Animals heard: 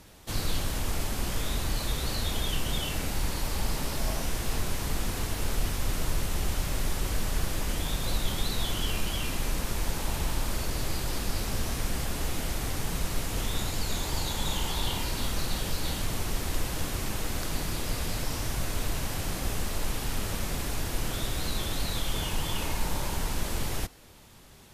Black-and-white Warbler, Black-throated Blue Warbler, Downy Woodpecker, Ovenbird, Veery